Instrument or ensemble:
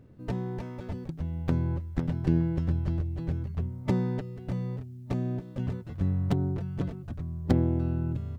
acoustic guitar